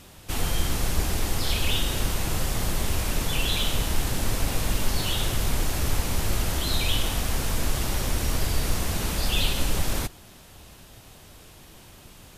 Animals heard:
Black-throated Green Warbler, Hermit Thrush, Red-eyed Vireo